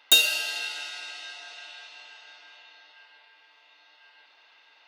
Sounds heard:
crash cymbal, cymbal, percussion, musical instrument, music